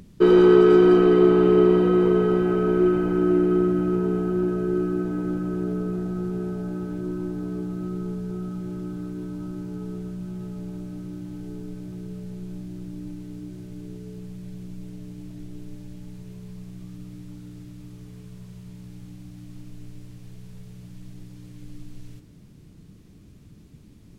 Cymbal Swell 103
bowed cymbal swells
Sabian 22" ride
clips are cut from track with no fade-in/out.
ambiance, atmosphere, soundscape, bowed-cymbal, Sabian, overtones, ambient